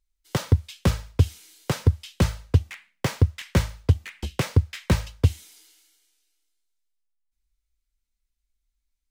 Chilly Billy 90BPM
A chilling drum loop perfect for modern zouk music. Made with FL Studio (90 BPM).